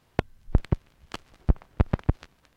Clicks and pops recorded from a single LP record. I carved into the surface of the record with my keys, and then recorded the sound of the needle hitting the scratches. The resulting rhythms make nice loops (most but not all are in 4/4).
analog, glitch, loop, noise, record